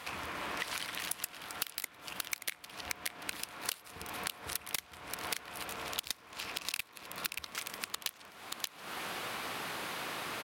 paisaje-sonoro-uem-SATISFACCION Ramas-almu
El sonido de cuando rompes o cortas cachos de muchas ramas pequeñitas, el sonido de las ramas al romperlas puede resultar pacifico, como cualquier sonido de la naturaleza.
broken-sticks, nature, relaxing, satifaction, satisfying, uem, wood